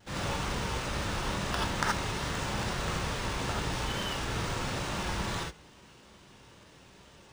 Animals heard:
Hermit Thrush